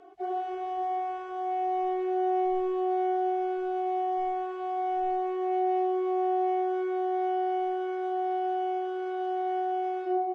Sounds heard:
organ, keyboard (musical), musical instrument, music